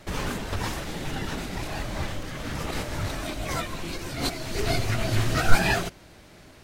Processed vocals in a sea of...